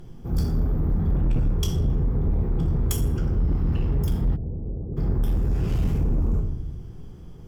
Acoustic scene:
car